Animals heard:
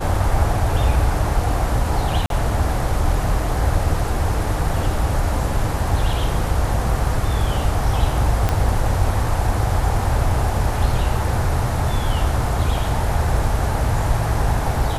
Blue Jay, Red-eyed Vireo